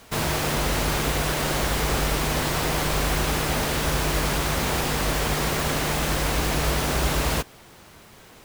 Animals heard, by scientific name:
Chorthippus vagans